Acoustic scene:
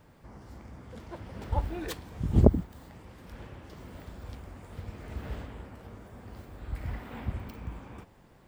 residential area